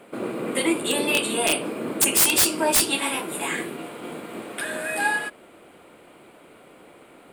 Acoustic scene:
subway